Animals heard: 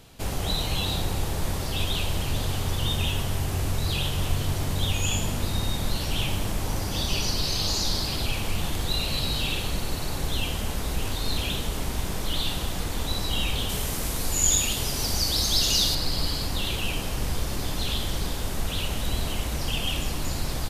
Brown Creeper, Chestnut-sided Warbler, Eastern Wood pewee, Pine Warbler, Red-eyed Vireo